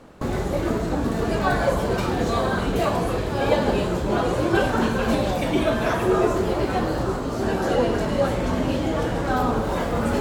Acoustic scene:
crowded indoor